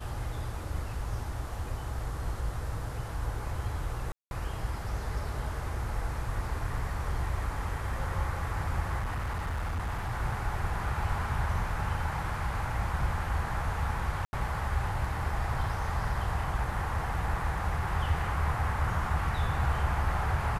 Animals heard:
unidentified bird